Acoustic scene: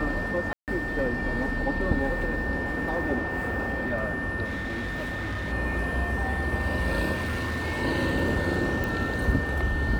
residential area